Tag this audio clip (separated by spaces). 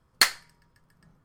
down sword heavy